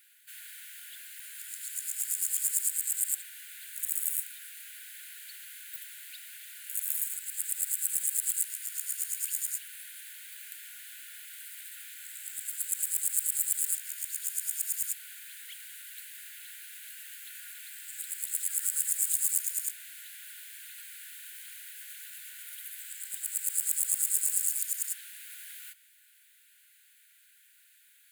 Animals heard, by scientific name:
Pseudochorthippus parallelus